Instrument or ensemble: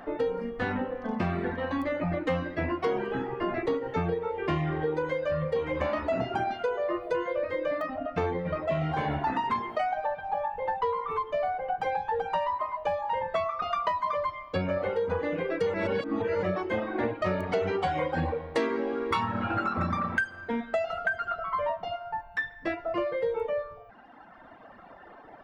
solo piano